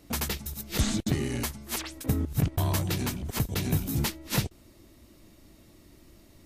92bpm QLD-SKQQL Scratchin Like The Koala - 021
record-scratch, turntablism